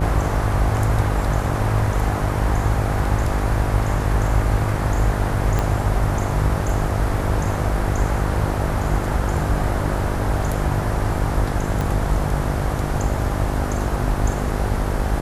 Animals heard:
Northern Cardinal